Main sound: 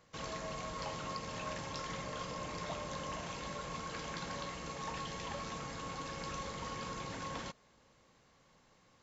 pump